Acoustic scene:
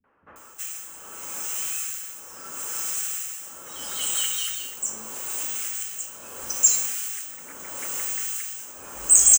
park